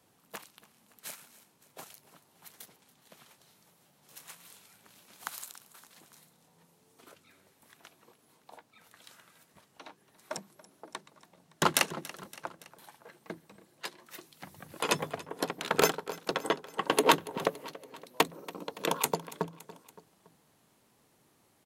A walk in the woods
Waking up in the woods, something spooked me, so I had to find something to calm me down.
bird, birds, drink, garden, urban, woods